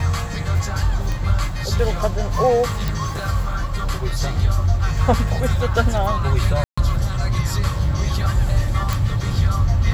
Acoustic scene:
car